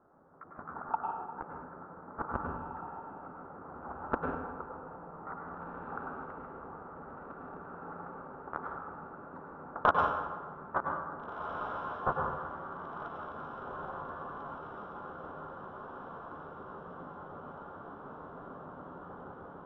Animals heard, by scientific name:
Sorapagus catalaunicus